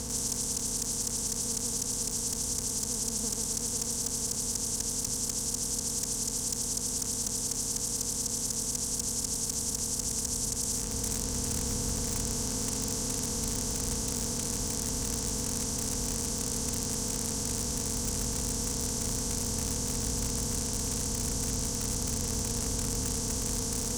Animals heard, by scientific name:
Chorthippus apricarius